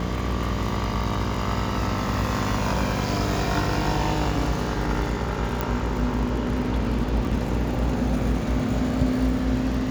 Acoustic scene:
street